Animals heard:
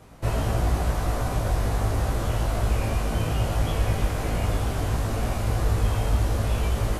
American Robin